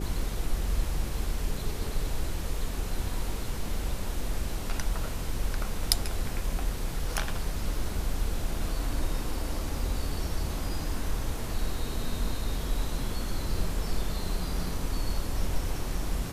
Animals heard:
Red Crossbill, Winter Wren